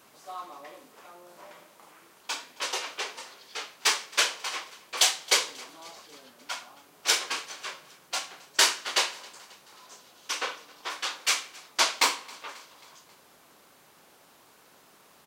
Stereo recording of people's daily life in Tai O, a small fishing village in Hong Kong. Hong Kong people love to play Majiang, especially the elderly. In this recording, they are playing Majiang outdoor which is not commonly found. That's why you can heard the birds singing. Recorded on iPod Touch 2nd generation with Alesis ProTrack.